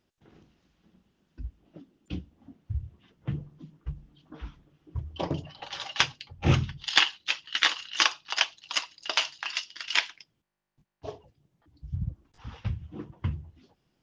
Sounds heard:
footsteps, keychain